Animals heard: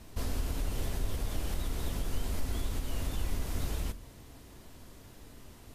Purple Finch